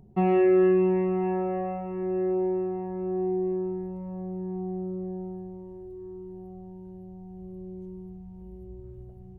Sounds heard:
piano, keyboard (musical), musical instrument, music